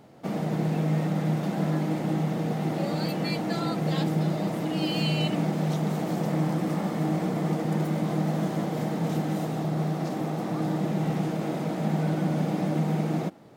Grocery store freezer section
Freezer section at a grocery store
cold, fan, freezer, fridge, frozen, grocery, hum, ice, refrigerator, store